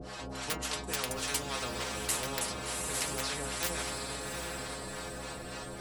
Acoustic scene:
restaurant